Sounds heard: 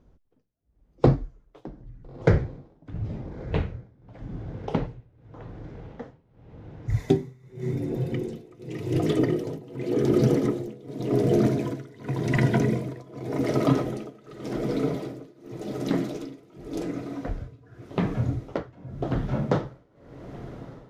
footsteps, running water